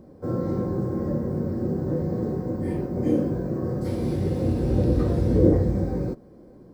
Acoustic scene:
subway